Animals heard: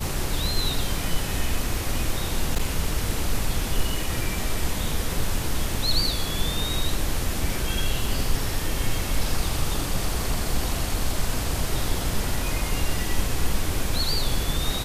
Eastern Wood pewee, Red Squirrel, Wood Thrush